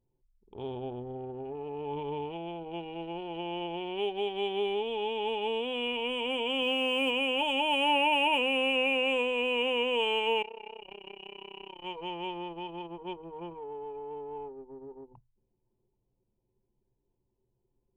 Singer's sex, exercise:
male, scales